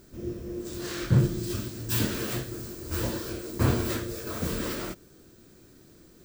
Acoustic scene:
elevator